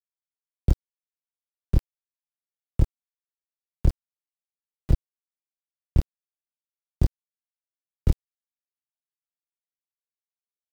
A strange pulse with 1.06 second interval. Accidentally got this pulse when tried to record music from my phone to my PC using a cable.